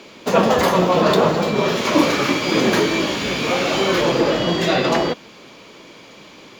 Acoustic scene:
cafe